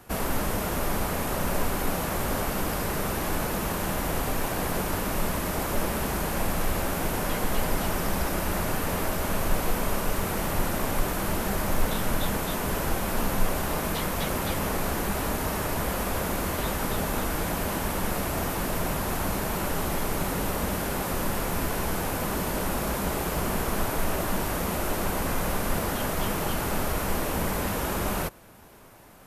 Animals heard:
Dark-eyed Junco